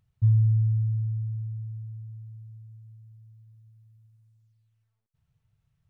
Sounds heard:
keyboard (musical), musical instrument, music